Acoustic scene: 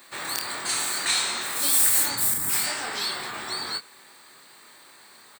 park